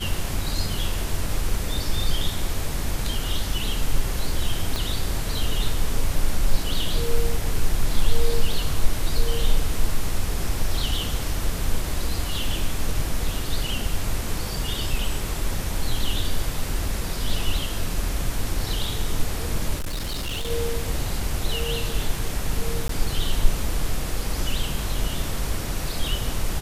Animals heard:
Golden-crowned Kinglet, Mourning Dove, Red-eyed Vireo